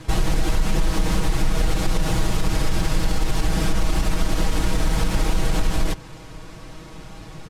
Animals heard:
Black-throated Green Warbler